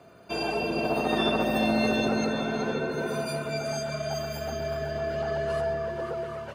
This is an atmospheric background suited to science fiction/horror/suspense environments. It was recorded using Reaper, with sounds coming from Independence, Loom, AAS String Studio and AAS Player VST instruments.
Ambient, Atmosphere, Dark, Horror, Scary, Scifi, Suspense